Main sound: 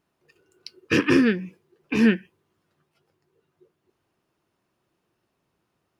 throat clearing